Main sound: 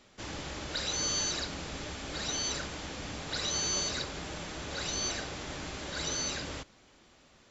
slide rail